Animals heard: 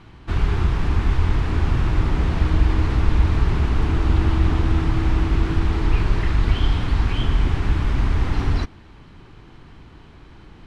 Great Crested Flycatcher, Northern Waterthrush